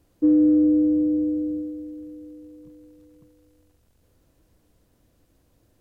Feedback recorded from an amp with a guitar. Makes an eerie hum and can be taken strangely out of context. One of several different recordings.
amp, feedback, guitar, hum, noise, tone